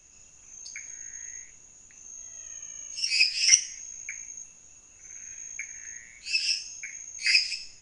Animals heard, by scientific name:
Dendropsophus minutus, Dendropsophus nanus, Physalaemus albonotatus, Pithecopus azureus